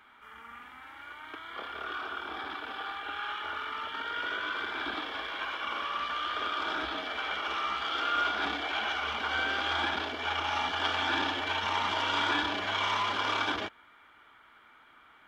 toy truck single
My youngest son got a toy truck for Christmas, it's got a large flywheel in it and makes a distinctive whirring sound when the wheels are turned. It reminds me of the Tasmanian devil sound in old Warner Brothers cartoons.
Recorded with SM58 to a Dell notebook with an audigy soundcard.
rev, soundeffect, tazmanian-devil, whir, zoom